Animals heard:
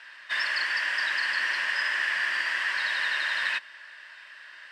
Winter Wren